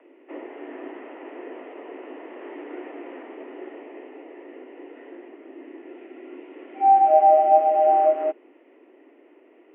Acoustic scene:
elevator